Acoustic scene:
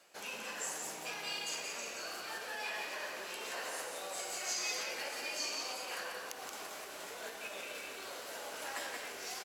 subway station